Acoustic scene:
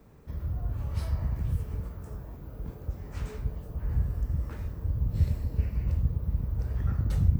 residential area